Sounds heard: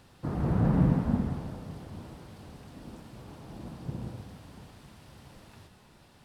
thunder, rain, water, thunderstorm